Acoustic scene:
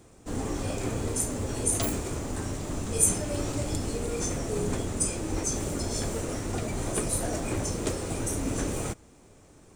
crowded indoor